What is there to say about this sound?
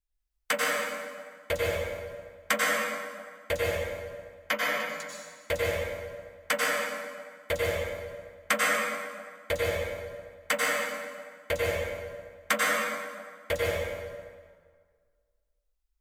60 seconds of a Grandfather Clock. I needed a clean sample of a Grandfather clock. The result is a Hi-Fi crystal-locked version of the original recording by daveincamas. I particularly like some of the extra sounds from the mechanism. Thanks for the original sample Dave!